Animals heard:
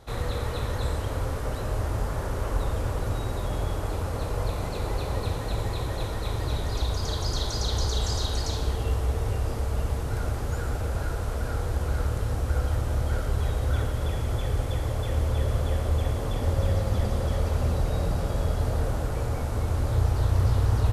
American Crow, Black-capped Chickadee, Northern Cardinal, Ovenbird